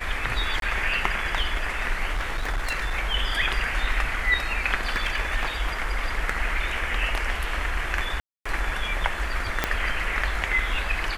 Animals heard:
Apapane